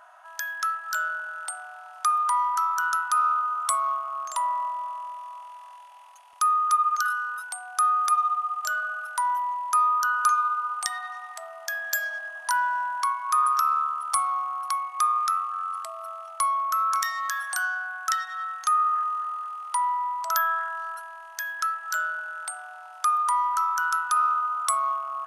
Music box lullaby
Music box loop clean without any background noise.
antique, baby, box, hand-operated, historic, historical, jingle, loopable, lullaby, mechanical-instrument, melancholic, musical-box, music-box, musicbox, sound-museum, toy, wind-up